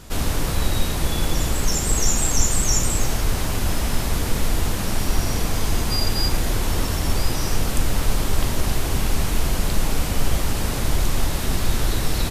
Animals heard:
Black-and-white Warbler, Black-capped Chickadee, Black-throated Green Warbler, Ovenbird